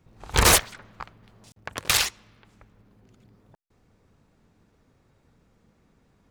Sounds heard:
tearing